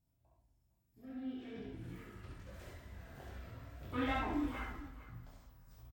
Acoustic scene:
elevator